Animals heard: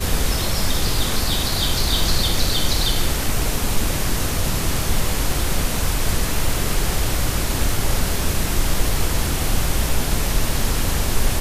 Ovenbird, Yellow-rumped Warbler